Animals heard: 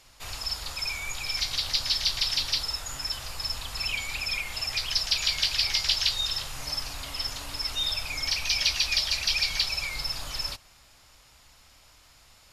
Gray-backed Camaroptera, Thrush Nightingale